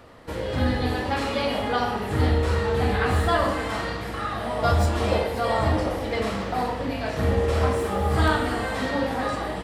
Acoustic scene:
cafe